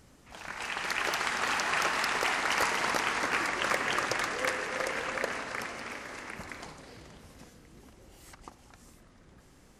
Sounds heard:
applause, crowd, human group actions